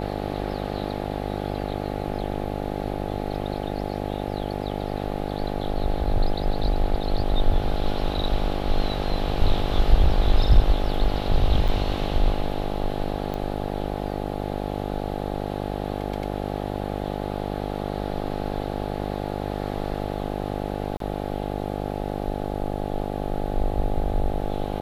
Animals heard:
Eurasian Skylark